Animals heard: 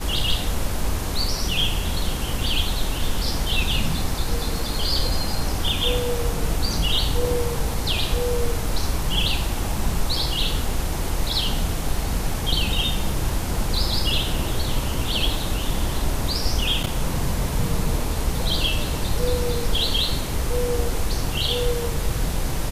Mourning Dove, Ovenbird, Purple Finch, Red-eyed Vireo, Yellow-rumped Warbler